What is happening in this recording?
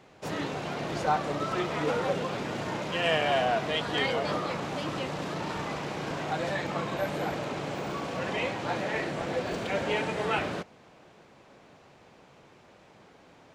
Audio recorded on the NW corner of 47th street and 7th avenue